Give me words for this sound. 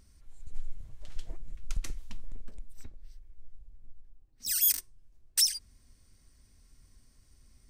rhodes squeak
The squeaky sound my Rhodes makes when you push the sustain pedal. Recorded with an AT4021 mic into an Apogee Duet.
pedal, rhodes, squeak